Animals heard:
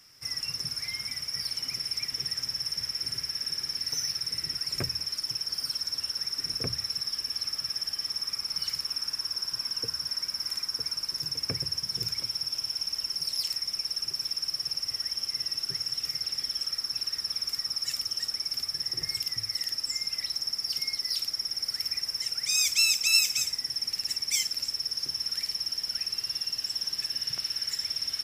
White Helmetshrike, White-rumped Shrike